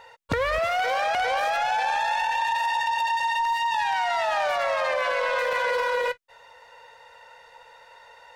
air raid.R
the classic air raid siren with a little delay on it.